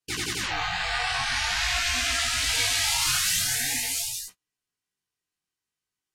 Exhausted laser jingle component